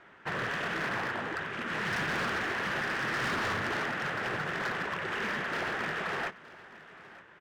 Sailing boat, bow wave (close perspective)
Bow wave of a ~8m sailing boat in calm water, close micing. No sounds from the sail (could just as well be a motor boat depending on what you layer the sound with ;) )
There is also recording with a more distant perspective of the bow wave.
boat, bow-wave, close, sailing, sailing-boat, sea, water, waves